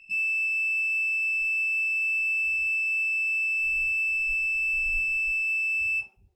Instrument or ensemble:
renaissance organ